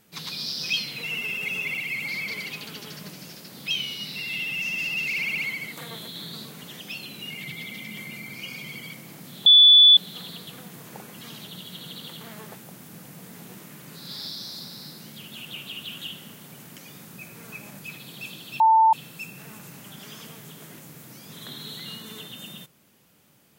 20070722.jay.warbler.kite
Kite, Jay and warbler calls in a pine forest near Aznalcazar, S Spain. Sennheiser MKH60 + MKH30, Shure FP24 preamp, Fostex FR2LE. Mid-side stereo decoded to L/R with Voxengo VST plugin.
field-recording, south-spain, nature, ambiance, birds, summer